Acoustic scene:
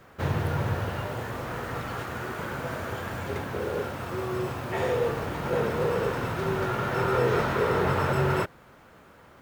residential area